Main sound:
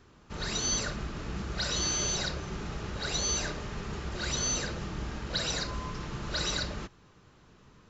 slide rail